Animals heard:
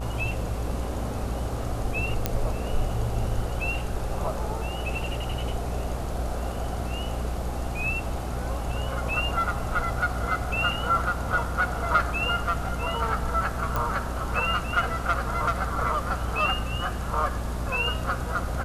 Canada Goose